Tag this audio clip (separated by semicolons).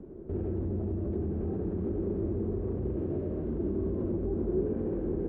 Voices; Skyline; Perspective; Close; ity; Traffic; Distant